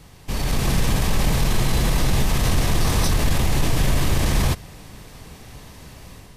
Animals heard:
Black-throated Green Warbler